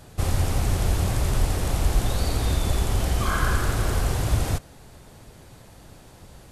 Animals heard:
Eastern Phoebe, Red-bellied Woodpecker